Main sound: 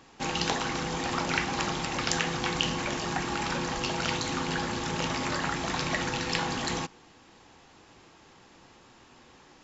pump